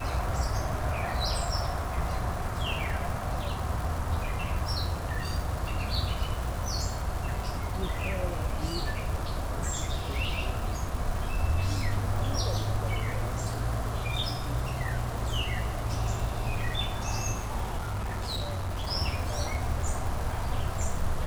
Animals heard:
Gray Catbird, Red-winged Blackbird